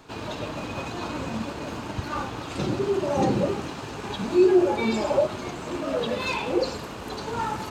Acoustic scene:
residential area